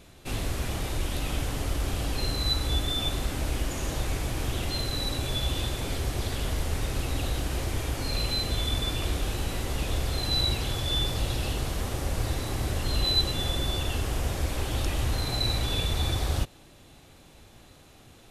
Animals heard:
Black-capped Chickadee